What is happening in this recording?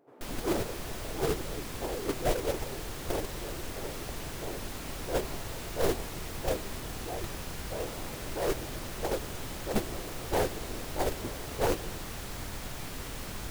I had a request to upload the entire recording that also includes my wife's heartbeat mixed with my child's. Here it is!